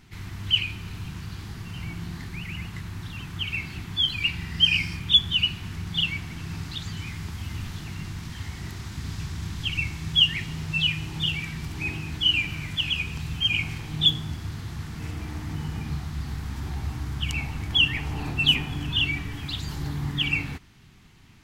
Bird Calls in Backyard
this is a recording of a midwest backyard focusing on bird calls.
birdcalls, midwest, nature